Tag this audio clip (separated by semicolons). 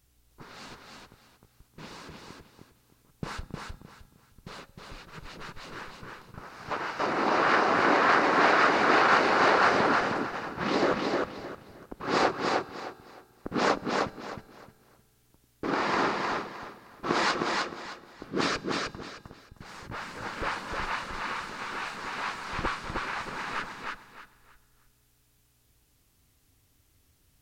ambient; contact-mic; perception